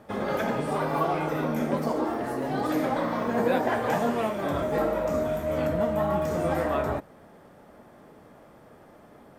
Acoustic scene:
crowded indoor